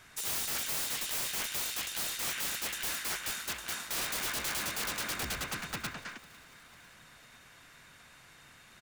TECHNO BREAK
ride distortion eq fx. there compression vst is good gives clean sound. some pro producer friends use them.